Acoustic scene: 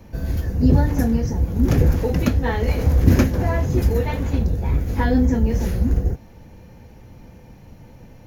bus